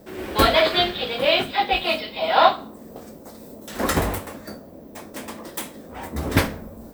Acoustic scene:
kitchen